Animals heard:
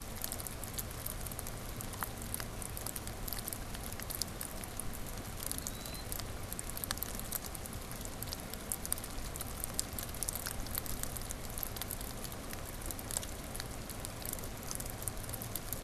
Killdeer